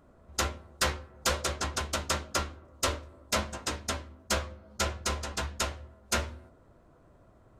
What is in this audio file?
crowd drums 3
Crowd Drum Roll
people, drums, crowd